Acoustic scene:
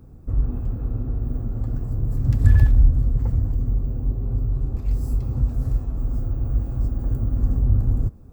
car